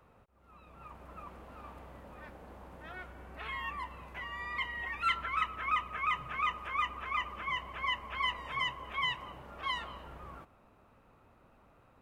Seagulls short
Seagull, sound, field-recording, bird, animal